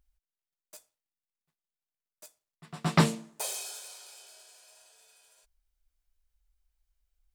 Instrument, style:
drum kit, country